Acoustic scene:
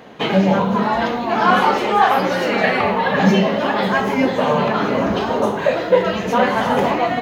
crowded indoor